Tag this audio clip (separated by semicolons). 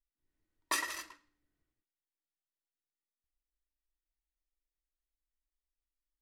Panska; dishes; Czech; CZ; Pansk; canteen; drink; eating